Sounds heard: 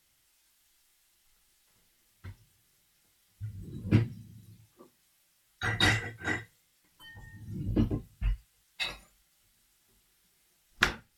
cutlery dishes, running water